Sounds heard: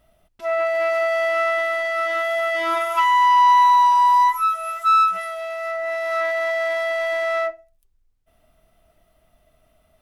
wind instrument and woodwind instrument, musical instrument, music